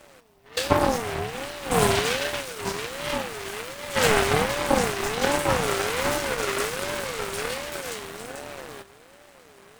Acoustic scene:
restroom